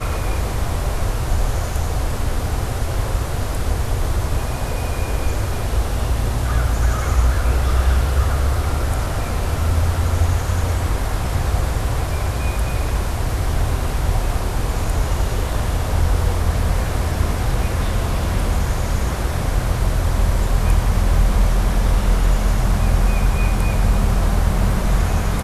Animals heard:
Black-capped Chickadee, Tufted Titmouse